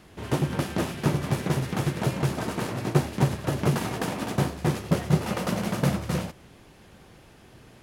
batucada far away distance barcelona
11 setembre background crowd people and radio talking in catalan
atmospheric, barcelona, background-sound, background, ambience, ambient, general-noise, batucada, away, distance, far, distant